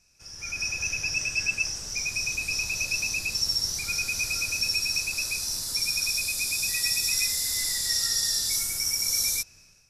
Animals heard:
Black-faced Antthrush, Plain-winged Antshrike, Thrush-like Wren, White-throated Toucan, unidentified bird